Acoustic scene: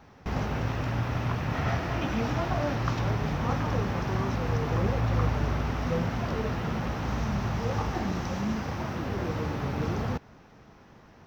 residential area